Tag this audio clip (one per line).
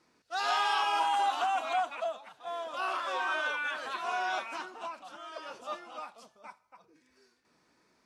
Men-Laughing
Off-Stage-Laughter
Small-Group-Laughter